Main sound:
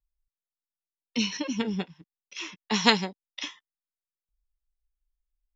laughter